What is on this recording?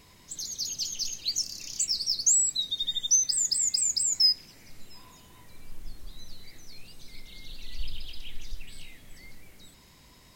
Dawn chorus Ashdown Forrest Distact Cuckoo
Early (for me) morning recording of the spring dawn chorus over Ashdown Forest on the 30th April 2016 around 5 am.
bird-song, blackbird-song, Ashdown-forest, call, Chiffchaff-song, cuckoo, Dawn-chorus